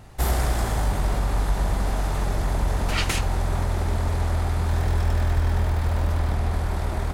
This recording i did to a short film, it is a miks of several microphones in motor biheind the car and near the wheel. I used dpa dpa lavalier mkh 406 schoeps cmc 5 and mkh 60.